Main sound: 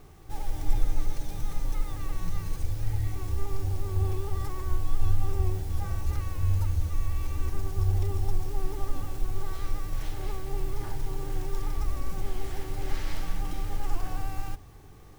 mosquito